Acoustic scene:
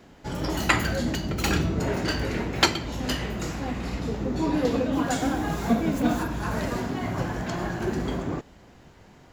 restaurant